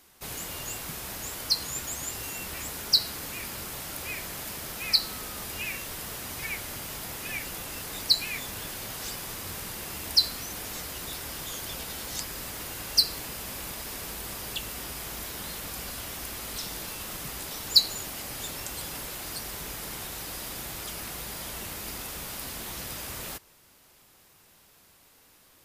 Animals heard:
Scarlet-chested Sunbird, White-bellied Go-away-bird